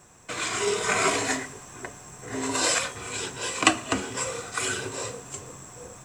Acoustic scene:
kitchen